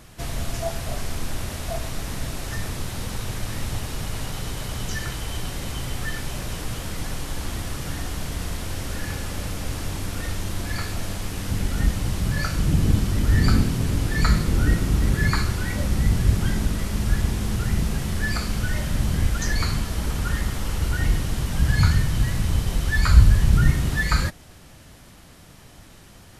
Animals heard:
Gray-headed Chachalaca